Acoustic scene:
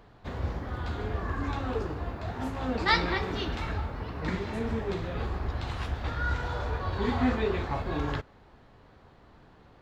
residential area